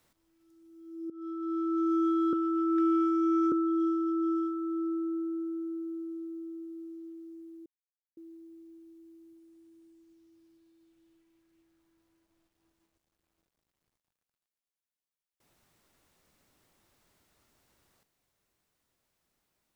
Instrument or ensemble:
vibraphone